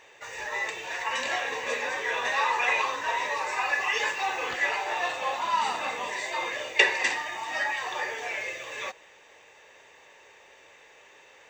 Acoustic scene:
restaurant